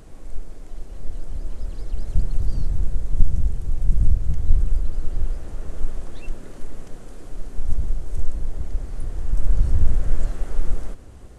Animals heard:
Hawaii Amakihi